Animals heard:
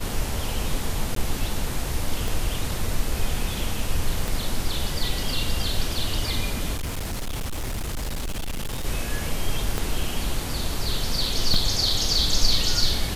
Ovenbird, Red-eyed Vireo, Wood Thrush